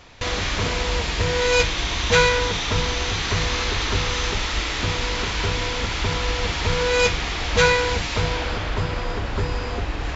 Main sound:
slide rail